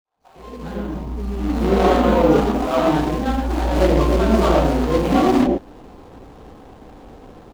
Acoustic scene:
crowded indoor